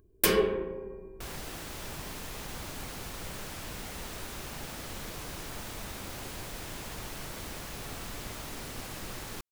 conduit at angle2
Large square metal road sign struck at various places along the edge at a 45 degree angle with a 2' piece of metal electrical conduit. Mostly low frequencies from the sign, some high frequencies from the metal conduit. The sort of sound you might hear in "Stomp".
ping, sheet, metallic, stomp, metal, percussion